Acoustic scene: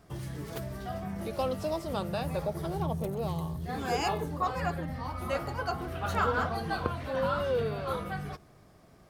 crowded indoor